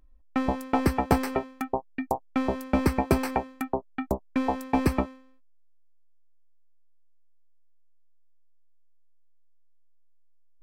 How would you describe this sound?
Bou game
Video game music.
Merci